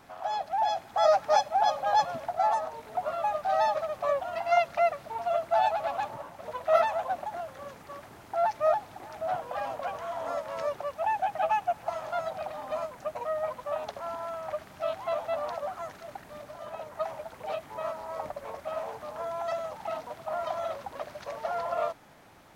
Group of Whooper Swans (Cygnus cygnus) calling on the field with some water splashing.
Recorded with Tascam DR-100 internal mics in Finland. Morning in october 2012.
swan, birds, whooper-swan